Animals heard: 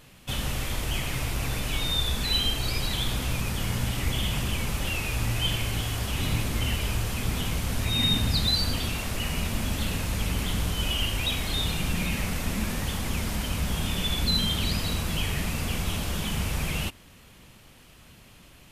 American Robin, Hermit Thrush